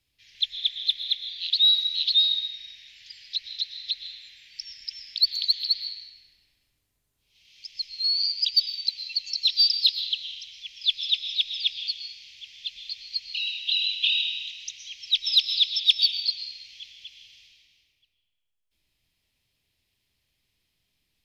bird sound Loxia curvirostra
sound, bird, curvirostra, Loxia